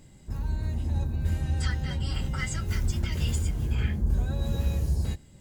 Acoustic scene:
car